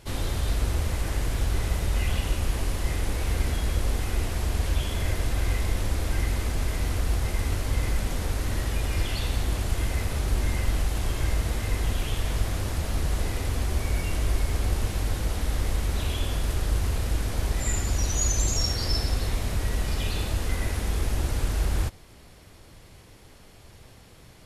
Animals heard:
Black-capped Chickadee, Brown Creeper, Common Yellowthroat, Red-eyed Vireo, White-breasted Nuthatch, Wood Thrush